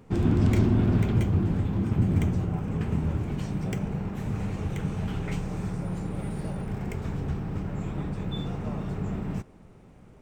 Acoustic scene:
bus